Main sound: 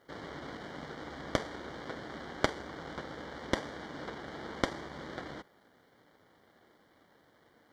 valve